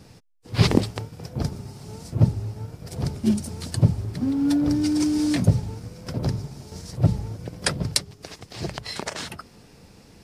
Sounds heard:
car, motor vehicle (road), vehicle